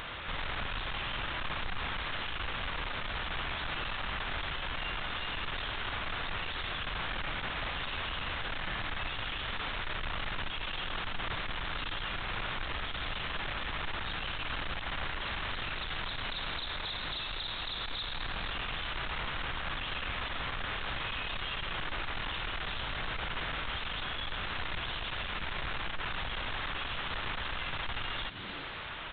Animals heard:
Hermit Thrush, Ovenbird, Red-eyed Vireo, Unknown